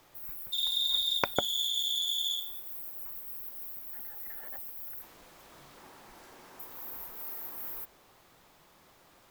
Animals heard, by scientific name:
Eugryllodes escalerae